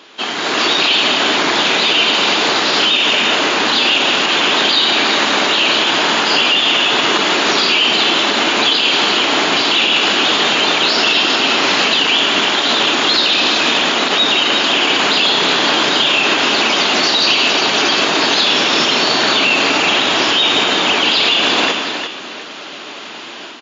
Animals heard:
Indigo Bunting, Ovenbird, Red-eyed Vireo